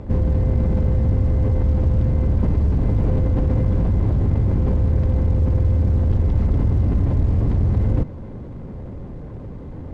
Plane takeoff
Recorded inside the plane from a passenger seat. The plane is driving to the landing strip, takes off and flies from Berlin to Basel.
aeroplane, aircraft, airplane, airport, berlin, cabin, engine, field-recording, flight, fly, flying, germany, launching, liftoff, noise, plane, takeoff